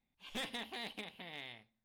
Hehehe - Laughter
A not-so-genuine laughter.
laughter, mad, happy